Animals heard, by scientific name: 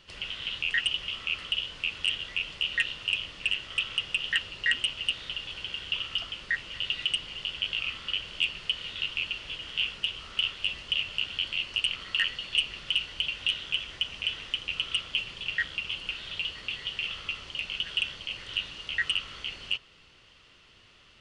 Boana bischoffi, Elachistocleis bicolor, Scinax perereca, Sphaenorhynchus surdus